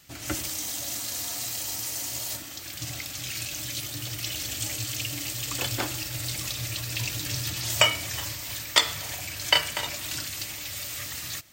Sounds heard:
cutlery dishes, running water